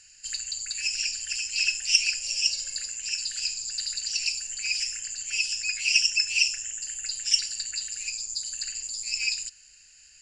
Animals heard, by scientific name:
Dendropsophus minutus, Dendropsophus nanus, Leptodactylus podicipinus, Physalaemus albonotatus